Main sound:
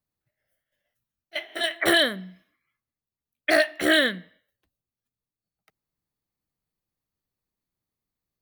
throat clearing